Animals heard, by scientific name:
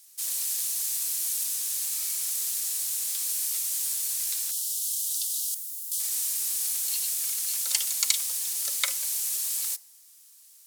Barbitistes serricauda